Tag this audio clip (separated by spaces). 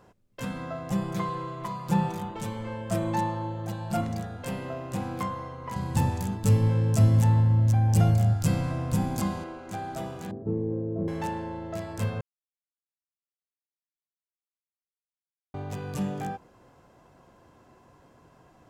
emotional piano song sad guitar existence